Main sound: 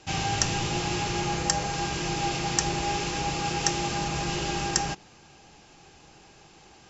valve